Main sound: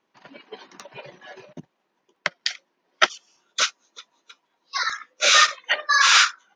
sneeze